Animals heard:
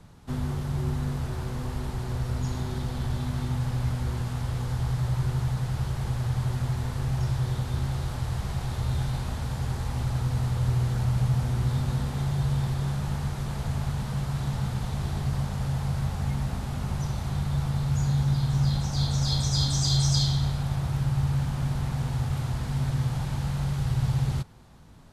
Black-capped Chickadee, Ovenbird